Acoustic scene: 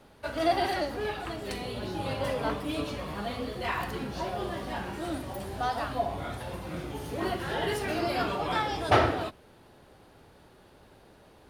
restaurant